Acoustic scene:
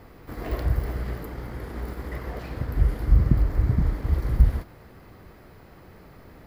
residential area